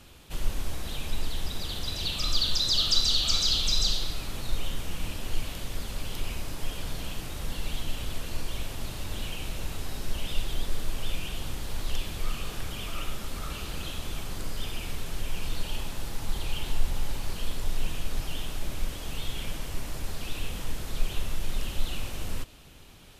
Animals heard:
American Crow, Ovenbird, Red-eyed Vireo